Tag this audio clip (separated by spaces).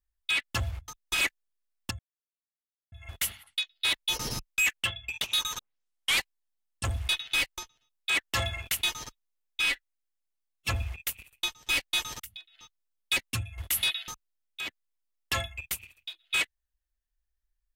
distorted loop percussion